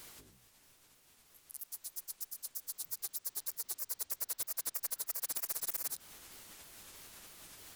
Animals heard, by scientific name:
Platystolus martinezii